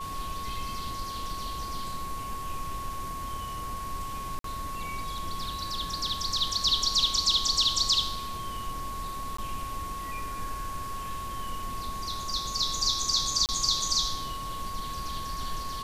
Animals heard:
Ovenbird, Wood Thrush